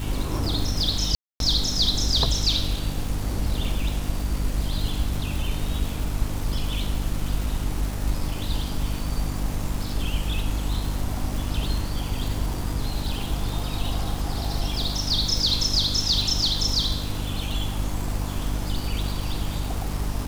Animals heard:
Blackburnian Warbler, Hermit Thrush, Ovenbird, Red-eyed Vireo